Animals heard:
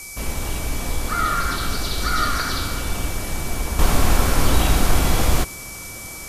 American Crow, Ovenbird, Red-eyed Vireo